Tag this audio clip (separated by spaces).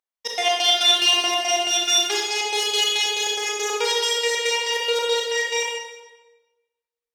sounds awesome chords hit drums digital drum video samples loops game synthesizer music melody synth sample loop 8-bit